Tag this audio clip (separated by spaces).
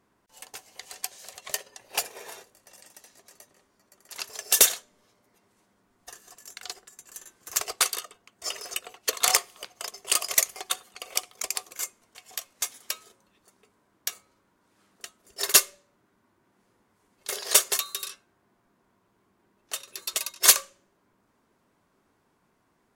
petroleum lantern petroleum-lamp night lighting retro lamp oil light